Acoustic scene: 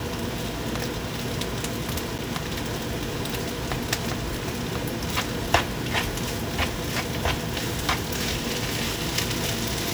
kitchen